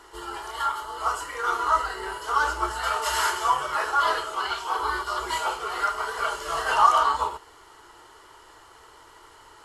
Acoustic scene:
crowded indoor